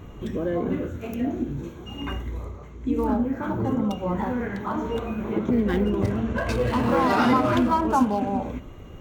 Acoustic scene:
restaurant